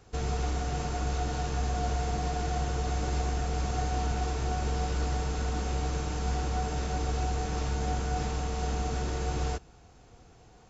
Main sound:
fan